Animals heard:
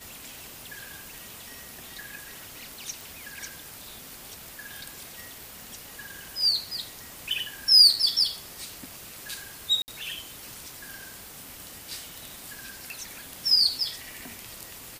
Mocking Cliff-Chat, Red-fronted Tinkerbird